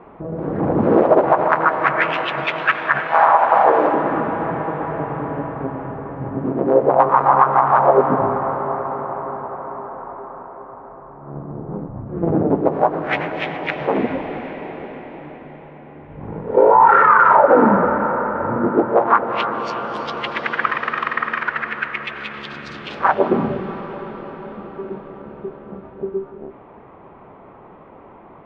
ESERBEZE Granular scape 03
This sample is part of the "ESERBEZE Granular scape pack 1" sample pack. 4 minutes of weird granular space ambiance.
space, reaktor, electronic, drone, granular, effect, soundscape